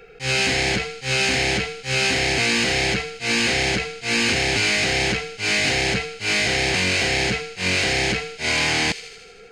Distorted Synth Guitar 1 C 110BPM
Heavy distorted guitar synth chords. Created by adding a Kontakt Guitar Rig plugin to Logic Pro's Classic Electric Piano preset.